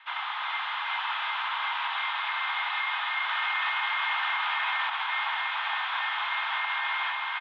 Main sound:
fan